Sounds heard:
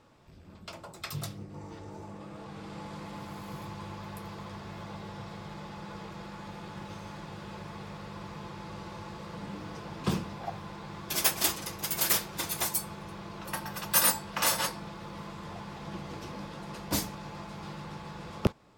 cutlery dishes, microwave, wardrobe drawer open close